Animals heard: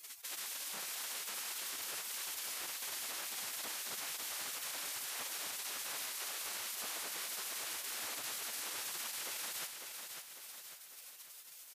Red-eyed Vireo